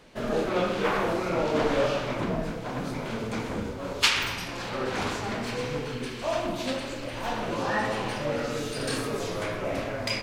film set roomy voices and gaffers working thuds, gels rolling up in large hall2
crew, film, gaffers, roomy, set, voices, working